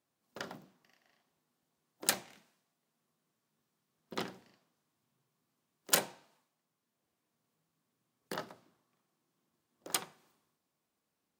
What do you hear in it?
Julian's Door - turn doorknob without latch
Turning my doorknob without engaging the latch